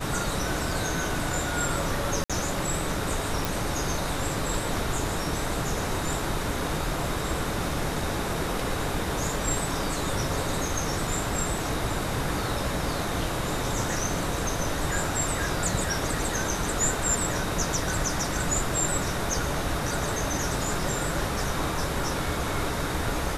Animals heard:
Steely-vented Hummingbird, unidentified bird